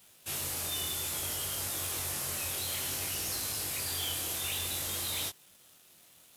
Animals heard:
Black-capped Chickadee, Gray Catbird